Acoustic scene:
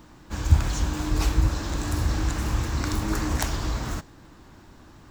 residential area